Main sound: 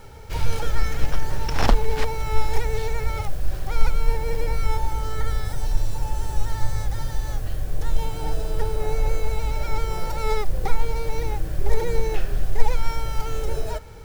mosquito